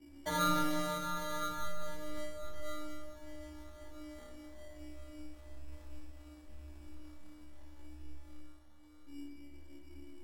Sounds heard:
piano, keyboard (musical), musical instrument, music